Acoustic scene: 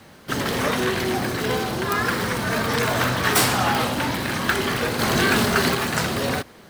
crowded indoor